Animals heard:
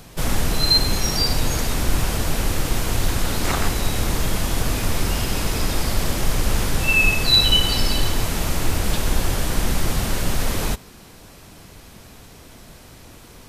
Black-capped Chickadee, Black-throated Blue Warbler, Hermit Thrush